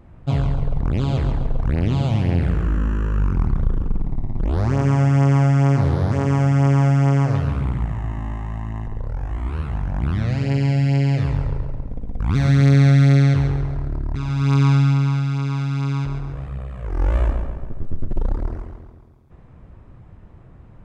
thereminmidi2echo
Virtual theremin sounds created with mousing freeware using the MIDI option and the GS wavetable synth in my PC recorded with Cooledit96. There was a limited range and it took some repeated attempts to get the sound to start. Second voice option with echo.
sample, free, mousing, sound, theremin